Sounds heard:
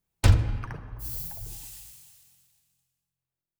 liquid